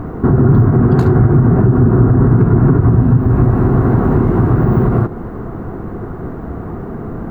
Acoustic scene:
car